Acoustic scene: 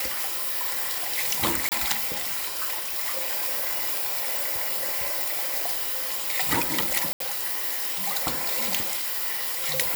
restroom